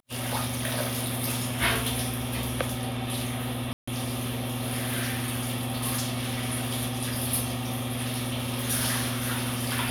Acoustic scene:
restroom